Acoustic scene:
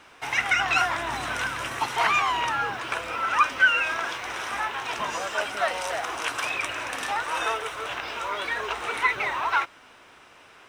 park